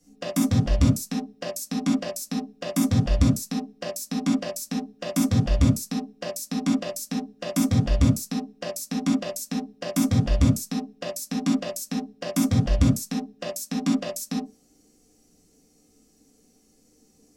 tabla - 100bpm
Tabla/Conga beat at 100bpm. Four bars. Created in Reason 2.5: generated in Redrum, so there isn't much feel, but combined with other percussion in this pack works sweetly.